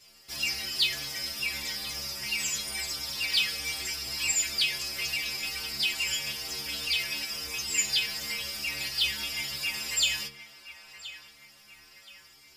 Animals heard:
Southern Black-Flycatcher